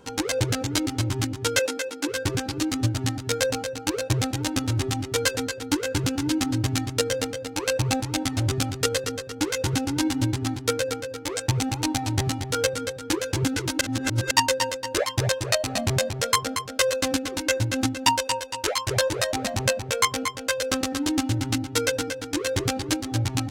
Someone Outside - Loop
A loop made in Native Instruments Kontakt. The library used is called Arpology by Sample Logic. BPM is 130 and I think the key is C.